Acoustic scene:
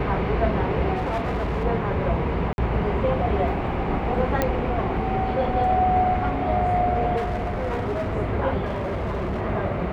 subway